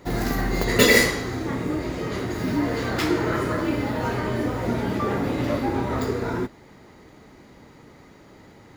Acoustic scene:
cafe